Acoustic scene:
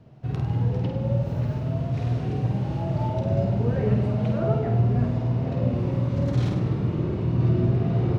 subway